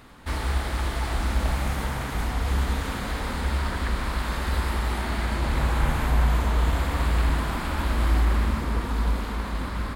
The typical sound of a mainstreet in a small town. This track was recorded in Pitlochry / Scotland, using the Soundman OKM microphones, an A3 adapter into the Edirol R-09 HR recorder. You can hear cars, people walking by and a squeaky shopdoor.
binaural, city, field-recording, scotland, street, town, traffic